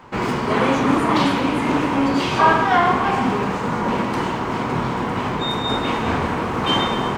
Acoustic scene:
subway station